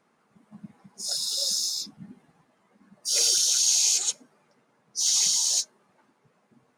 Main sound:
sniff